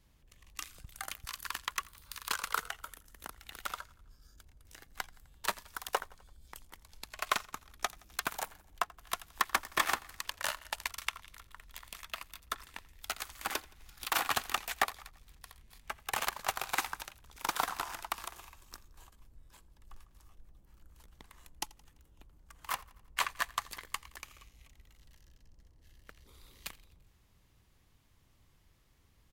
Breaking a sheet of ice underfoot. Recorded using a pair of Soundman OKM microphones (dangled) and into a Sony PCM D50.
cracking, frozen, crack, ice